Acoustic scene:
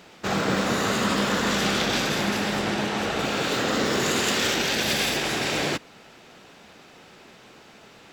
street